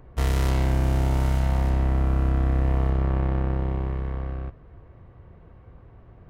Badass Minimoog bass C4
Same as "Badass Minimoog bass C7" but C4 note is played